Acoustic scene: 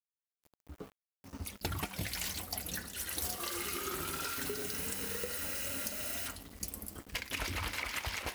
kitchen